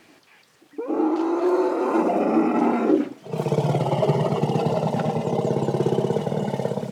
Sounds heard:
growling, animal